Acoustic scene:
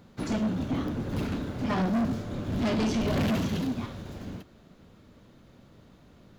bus